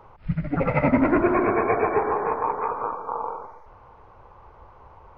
A self-made evil laughter of a fictional monster/hound I ever had a nightmare about.